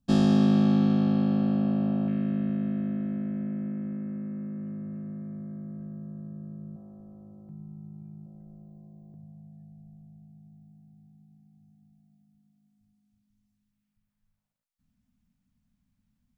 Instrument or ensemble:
harpsichord